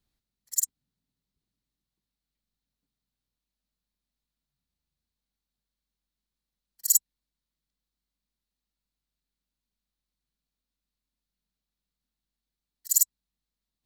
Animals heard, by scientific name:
Pholidoptera transsylvanica